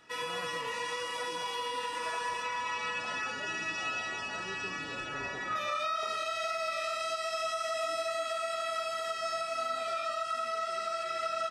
A recording made during the Tennjin festival in Osaka Japan. Flutes being played during the procession. There are 3 kinds of flutes that you can hear as the procession passes by.